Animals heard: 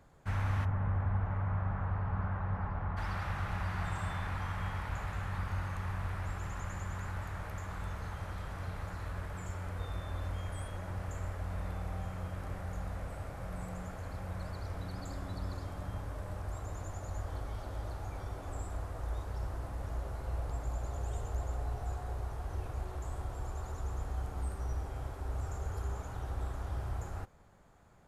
Black-capped Chickadee, Common Yellowthroat, Northern Cardinal, Song Sparrow